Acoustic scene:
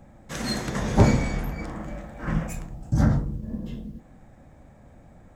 elevator